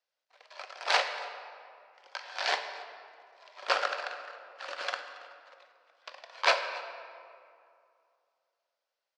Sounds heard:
rattle